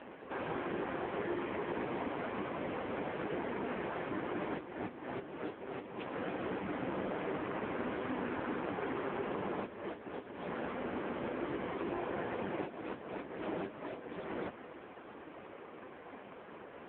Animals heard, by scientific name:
Eumodicogryllus bordigalensis